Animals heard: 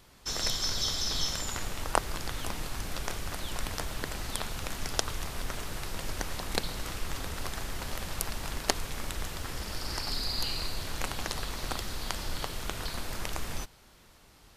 Ovenbird, Pine Warbler, Winter Wren